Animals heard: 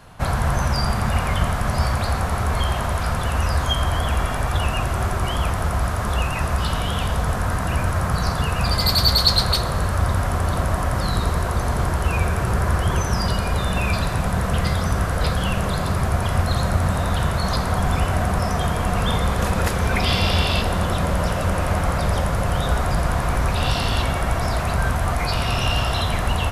American Robin, Gray Catbird, Red-winged Blackbird